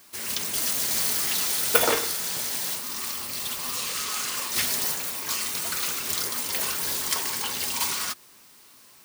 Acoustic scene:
kitchen